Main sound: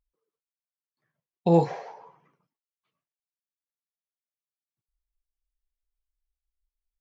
sigh